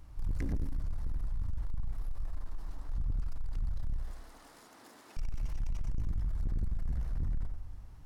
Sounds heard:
wind